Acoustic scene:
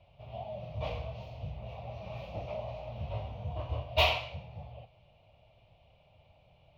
cafe